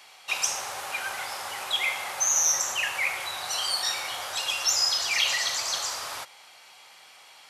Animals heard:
Gray Catbird, Ovenbird